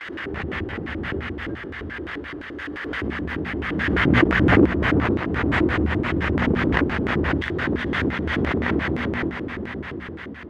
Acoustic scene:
subway station